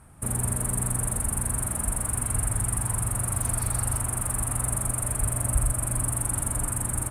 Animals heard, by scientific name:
Okanagana canadensis